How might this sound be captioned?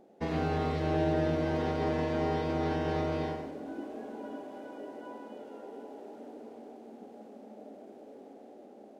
Dark Strings Music 01
Dark cello music made in Fl studio 12!
ambience, Ambient, Atmosphere, cello, Cinematic, creepy, Dark, Drone, Film, Free, Horror, Movie, soundtrack, spooky, string, strings, violin